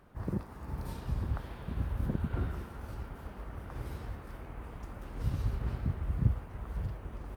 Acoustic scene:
residential area